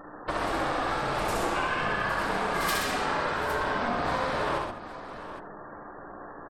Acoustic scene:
crowded indoor